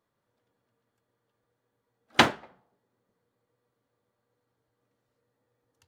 Window slamming closed.